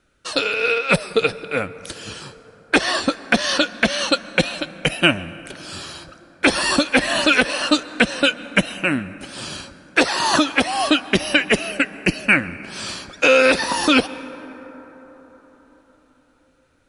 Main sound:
cough